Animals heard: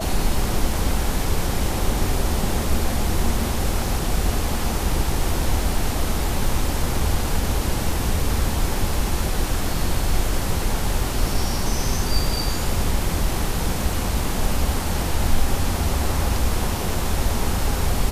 Black-throated Green Warbler